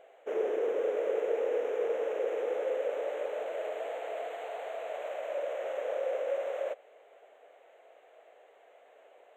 Wind, Synthesized, A
Wind easily created using a synthesizer with a high-pass filter and some reverberation. I originally created this for a video game, but figured others might also find a use for it - enjoy!
An example of how you might credit is by putting this in the description/credits:
Originally created on 27th November 2016 using the "Massive" synthesizer and Cubase.
synth, synthesised, synthesized, wind, windy